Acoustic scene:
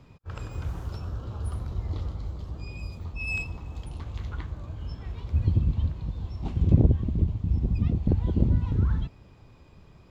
residential area